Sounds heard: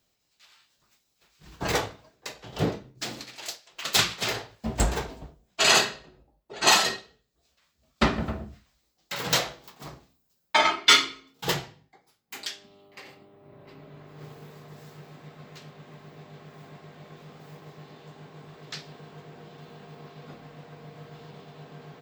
cutlery dishes, microwave, wardrobe drawer open close